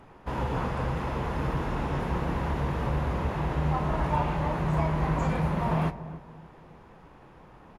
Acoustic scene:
subway